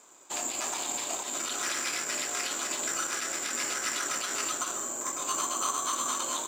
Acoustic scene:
restroom